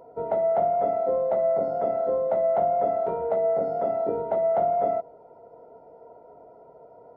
Piano loops 076 octave up long loop 120 bpm
120, 120bpm, bpm, free, loop, music, Piano, pianomusic, reverb, samples, simple, simplesamples